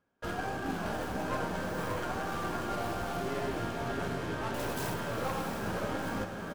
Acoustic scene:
cafe